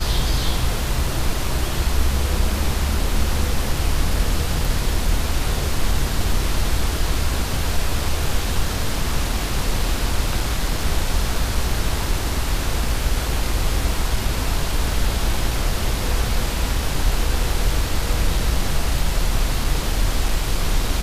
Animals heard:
Ovenbird